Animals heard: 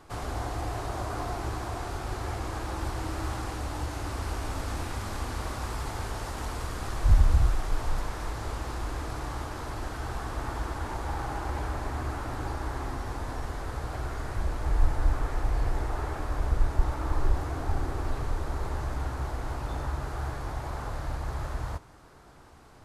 Gray Catbird